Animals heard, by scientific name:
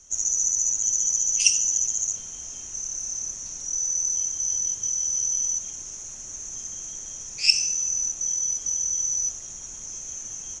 Dendropsophus minutus